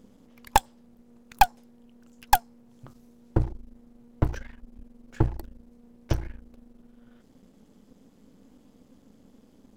goat hooves crossing a bridge.
Goats, Stories, Three-Billy-Goats-Gruff